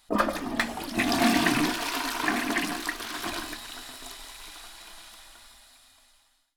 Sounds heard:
toilet flush, domestic sounds and home sounds